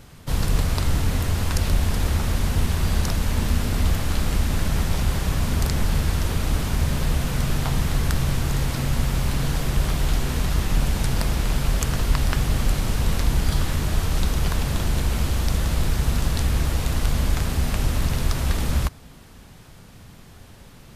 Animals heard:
Hairy Woodpecker